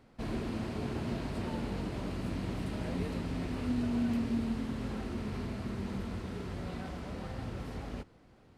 Santiago(Chile) Subway Line 1 from car between U. de Chile and Baquedano (amb).
ambiente metro de Santiago L1 desde vagon
Santiago subway metro ambience from inside of the car downtown trip Line 1 (red line)
baquedano, downtown, ambiente, metro, 1, america, roja, santiago, line, south, subway, chile, linea, ambience, red